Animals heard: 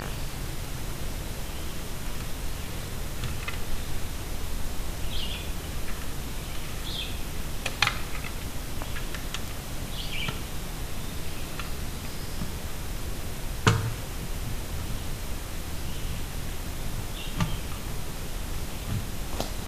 Black-throated Blue Warbler, Red-eyed Vireo